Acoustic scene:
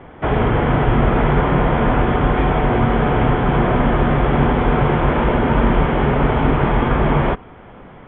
elevator